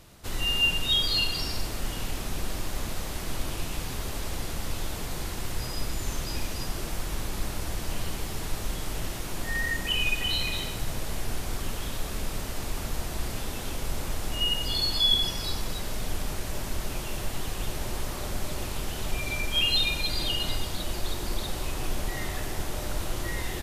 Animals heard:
Blue Jay, Hermit Thrush, Ovenbird